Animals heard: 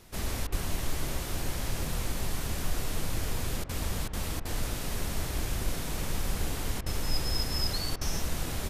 Black-throated Green Warbler